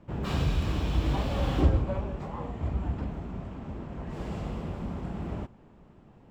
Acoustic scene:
subway